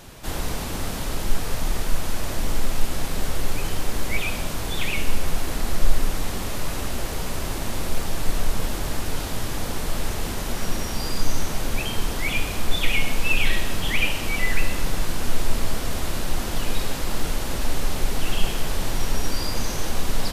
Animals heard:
Black-throated Green Warbler, Red-eyed Vireo, Rose-breasted Grosbeak